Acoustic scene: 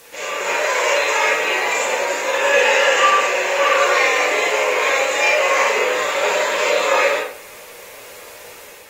crowded indoor